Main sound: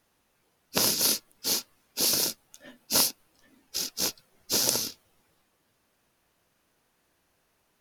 sniff